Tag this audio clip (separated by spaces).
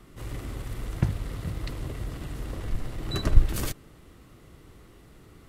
lids frying gurgling cooking process